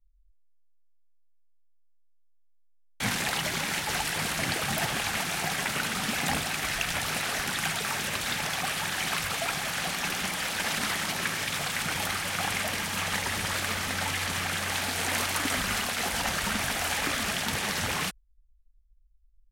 WT - fuente edrada Stereo
stereo recordings of a fountain in edrada, galicia.
galicia, water